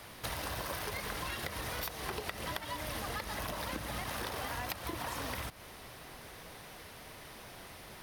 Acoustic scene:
park